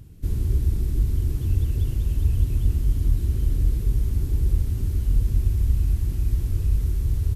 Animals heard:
Rock Wren